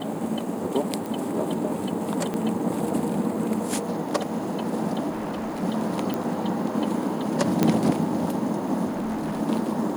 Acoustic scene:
car